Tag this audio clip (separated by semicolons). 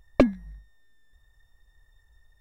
ac; analog; analouge; cable; current; dc; electro; fat; filter; filterbank; noise; phat; sherman; touch